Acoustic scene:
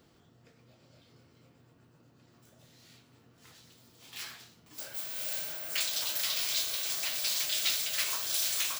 restroom